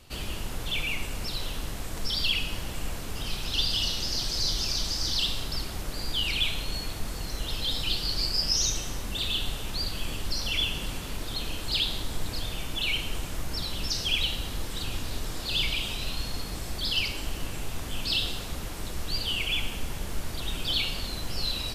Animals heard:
Black-throated Blue Warbler, Eastern Wood pewee, Ovenbird, Red-eyed Vireo